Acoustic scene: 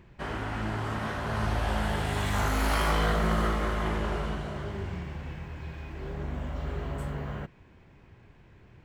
street